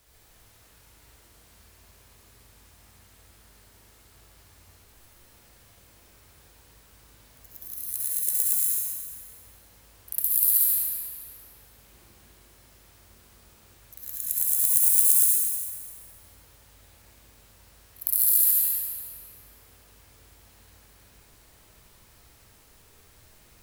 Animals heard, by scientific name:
Pseudochorthippus parallelus